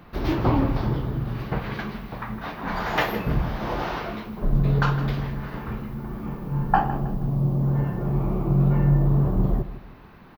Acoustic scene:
elevator